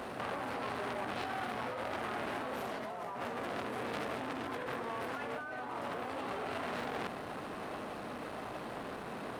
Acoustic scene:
subway station